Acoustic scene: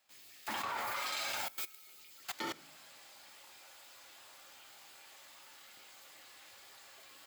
kitchen